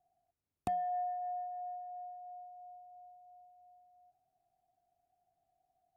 Wine glasses crashing
crashing, glasses, Wine